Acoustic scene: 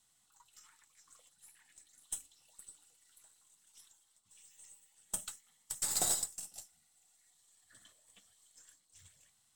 kitchen